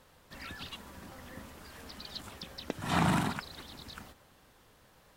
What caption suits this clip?
20060419.horse.snort.02
diverse sounds made by a horse while foraging, including several snorts. Birds in BG /sonidos varios hechos por un caballo mientras come, incluyendo varios resoplidos
birds, snort, spring, ambiance, nature, field-recording, horse